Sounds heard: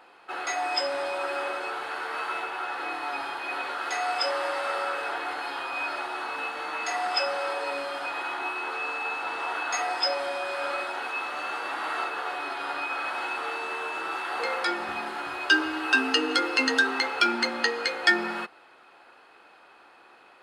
bell ringing, phone ringing, vacuum cleaner